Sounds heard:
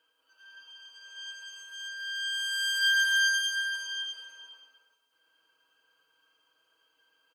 bowed string instrument, musical instrument, music